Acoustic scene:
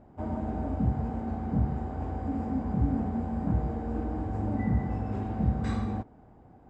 cafe